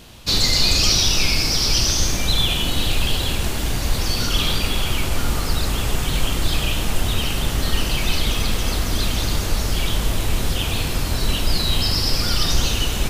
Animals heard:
American Crow, American Robin, Black-throated Blue Warbler, Black-throated Green Warbler, Hermit Thrush, Ovenbird